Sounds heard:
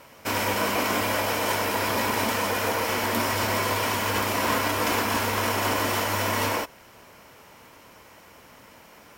coffee machine